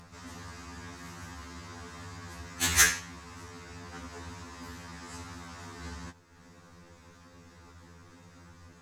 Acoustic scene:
restroom